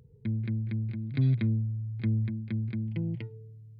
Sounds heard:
electric guitar, guitar, plucked string instrument, musical instrument, music